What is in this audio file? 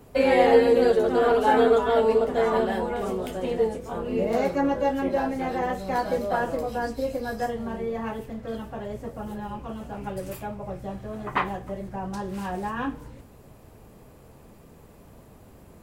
LS 33470-PH-DayOfTheDead
Day of the Dead prayer in Philippines.
In Philippines, for the Day of the Dead, families go to cemetery to pray for their dead people, and to clean the tombs. If the families have saved enough money, tombs are built like houses (with walls and roof).
In this recording, ladies are praying and chanting for their ancester, while men are cleaning the tomb. In the background you can hear some sounds from the surrounding, including the traffic from the small road passing along the cemetery.
Recorded in November 2016, with an Olympus LS-3 (internal microphones, TRESMIC ON).
High-pass filter 160Hz -6dB/oct applied in Audacity.
prayer, ambience, chanting, catholic, atmosphere, field-recording, ladies, Day-of-the-Dead, praying, voices, soundscape, women, Philippines